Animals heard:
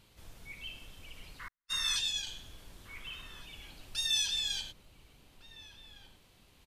American Robin, Blue Jay, Red-eyed Vireo